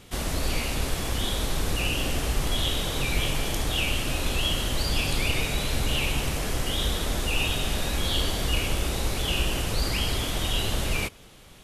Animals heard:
Eastern Wood-Pewee, unidentified bird